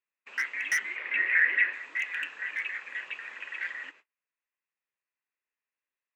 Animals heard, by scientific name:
Boana bischoffi, Leptodactylus latrans, Sphaenorhynchus surdus